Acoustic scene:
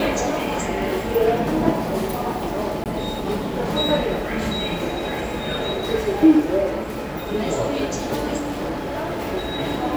subway station